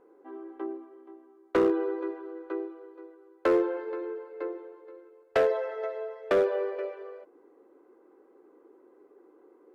Dream Hits
This is a plucky lead sound created using Sylenth1.
Music, Plucks, Electric, Electric-Dance-Music, Loop, Lead, Hits